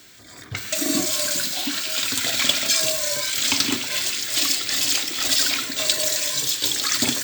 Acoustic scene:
kitchen